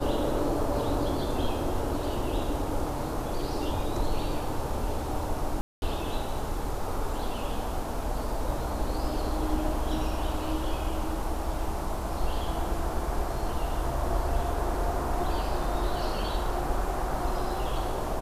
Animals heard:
Eastern Wood pewee, Red-eyed Vireo